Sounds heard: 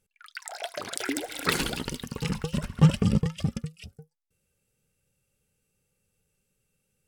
gurgling, water